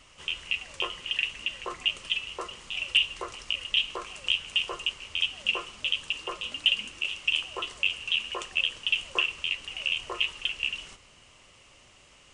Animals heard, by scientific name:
Boana bischoffi, Boana faber, Physalaemus cuvieri, Sphaenorhynchus surdus